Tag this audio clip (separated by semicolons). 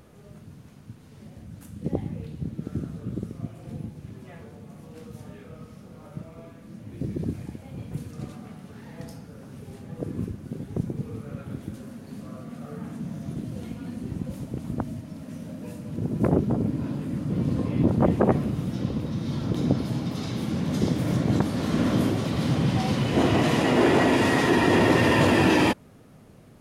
door; elevator; metro; station